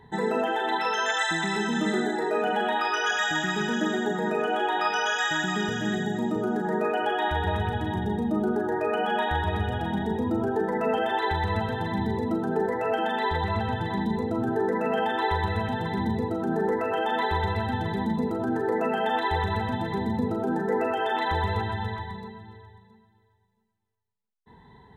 Like an old theatre organ, opening the show.
Made with Nlog PolySynth and B-step sequencer, recorded with Audio HiJack, edited with WavePad, all on a Mac Pro.